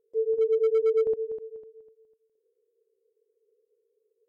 Satellite Signal 01
Satellite Signal.
If you enjoyed the sound, please STAR, COMMENT, SPREAD THE WORD!🗣 It really helps!